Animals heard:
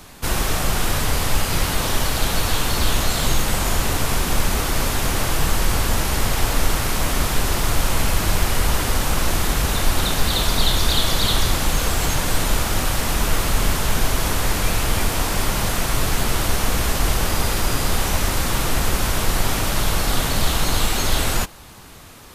Black-throated Green Warbler, Blackburnian Warbler, Ovenbird